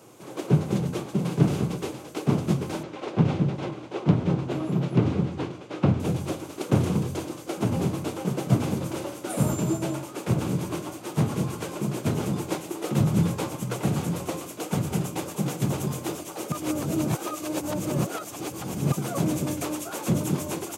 110611-000 bateria rehearsal mangueira style
Samba batucada rehearsal at the Berlin Carnival of Cultures June 2011(Karneval der Kulturen). The band is playing the rhythm style of the Samba school of Mangueira from Rio de Janeiro, Brazil. Zoom H4n
bateria, batucada, berlin, carnival, drum, escola-de-samba, karneval, percussion, rio, samba-rhythm